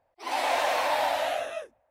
cell screams 8
Short processed samples of screams
air, breath, effect, fx, horror, human, monster, monsters, processed, scream, screams, vocal